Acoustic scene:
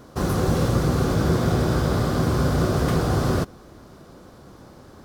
subway